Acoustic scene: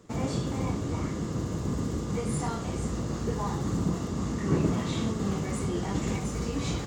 subway